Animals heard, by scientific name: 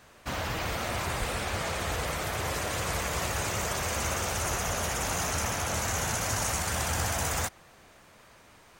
Chorthippus biguttulus